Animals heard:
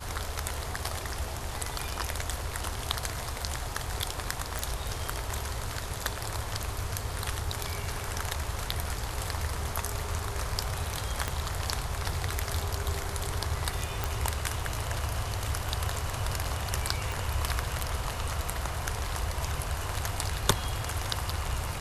Northern Flicker, Wood Thrush